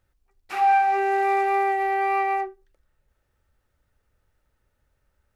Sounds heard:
wind instrument and woodwind instrument, musical instrument, music